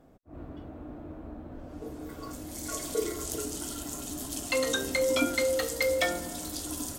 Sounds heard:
phone ringing, running water